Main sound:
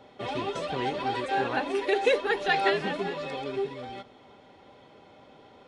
violin